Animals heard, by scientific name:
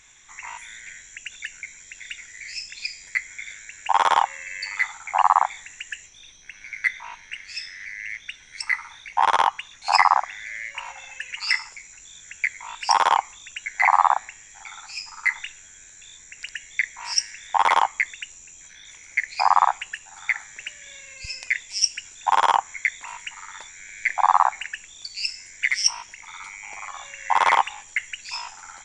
Dendropsophus minutus, Dendropsophus nanus, Leptodactylus podicipinus, Phyllomedusa sauvagii, Physalaemus albonotatus, Pithecopus azureus, Scinax fuscovarius